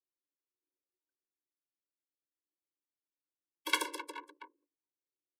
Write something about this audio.
this is E203's door closing